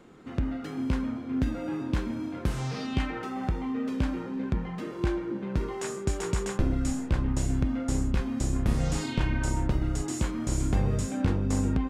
116 bpm oldschool electronica
a C minor small theme i did with 8track
80s, electronica, freemusic